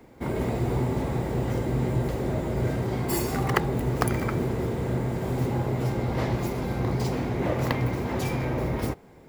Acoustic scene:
crowded indoor